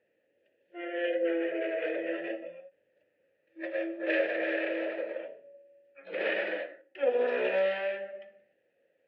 Cadeira arrastando
uma cadeira sendo arrastada.
Cadeira, Moveis, Arrastar